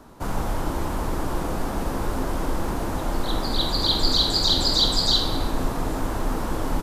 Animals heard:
Ovenbird